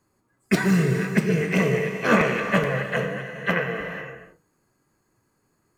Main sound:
throat clearing